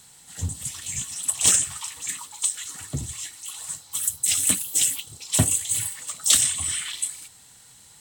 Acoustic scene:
kitchen